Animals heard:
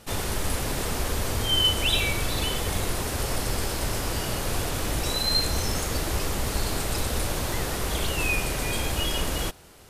Hermit Thrush, Orange-crowned Warbler